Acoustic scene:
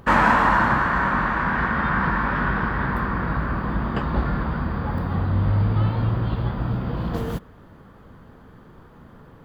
street